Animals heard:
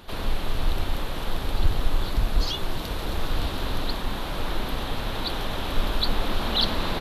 House Finch